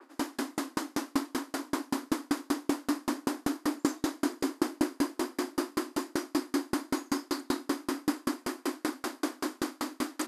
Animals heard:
Black-capped Chickadee